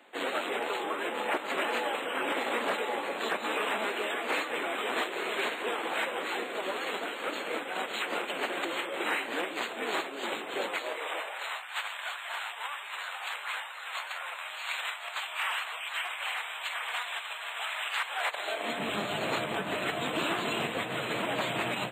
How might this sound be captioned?
Picking up multiple frequencies
Some AM band recording of a mix-up of different stations.
multiple, frequencies, radio, stations